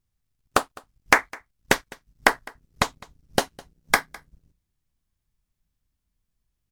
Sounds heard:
clapping, hands